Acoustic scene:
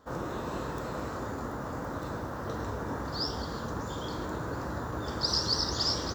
park